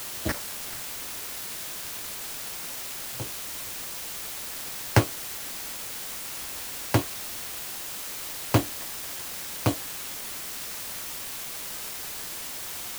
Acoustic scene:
kitchen